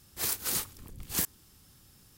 Sound of a foot sliding on seaweed
foot, seaweed, slide